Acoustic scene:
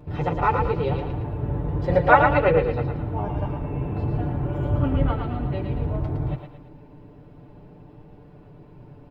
car